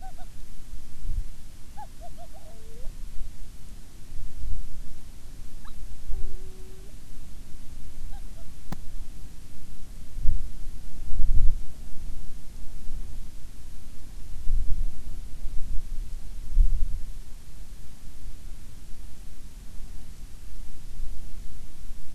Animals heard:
Hawaiian Petrel